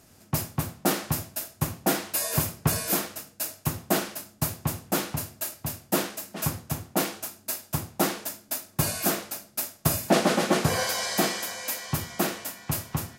Playing a rock drum beat. Its around 130bpm but I was just freestylin' it without a metronome. Also I mess up a few times, so this is probably more suitable for chopping up than anything else.